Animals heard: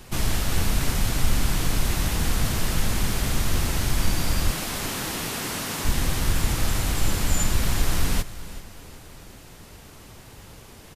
Black-throated Green Warbler, Golden-crowned Kinglet